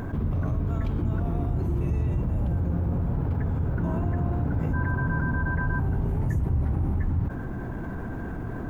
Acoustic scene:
car